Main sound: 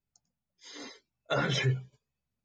sneeze